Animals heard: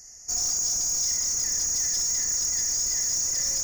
Buff-breasted Wren, Goeldi's Antbird, Gray-fronted Dove, Plumbeous Pigeon